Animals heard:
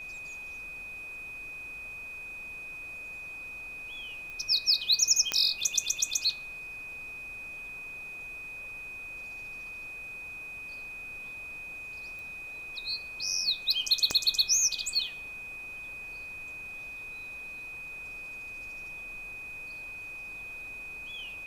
Dusky Flycatcher, Fox Sparrow, Mountain Chickadee, Wilson's Warbler